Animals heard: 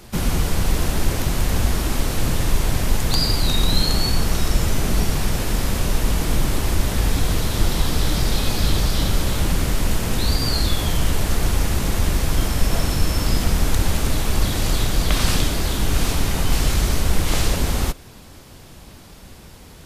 Black-throated Green Warbler, Brown Creeper, Eastern Wood pewee, Ovenbird